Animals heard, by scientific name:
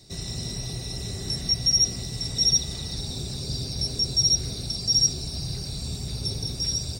Xenogryllus marmoratus